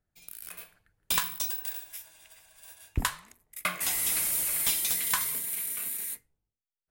String Mouse
mouse, string, toy